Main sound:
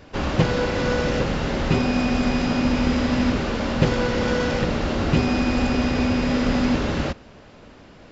slide rail